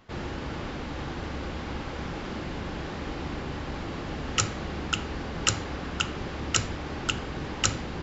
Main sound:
valve